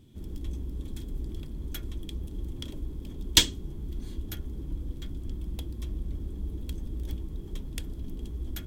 almost clean sound / dry
recorder As I remember on light semi profi microphone, little post production
recorded fire in hearth